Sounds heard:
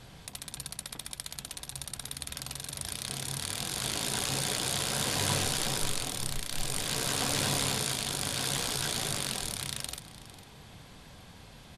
bicycle, vehicle